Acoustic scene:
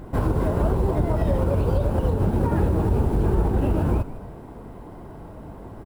residential area